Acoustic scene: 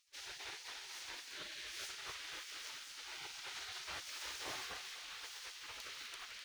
crowded indoor